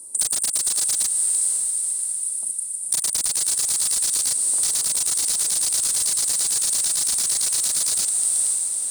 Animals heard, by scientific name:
Tettigonia viridissima